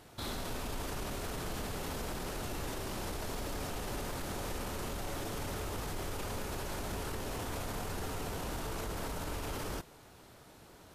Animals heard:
Ovenbird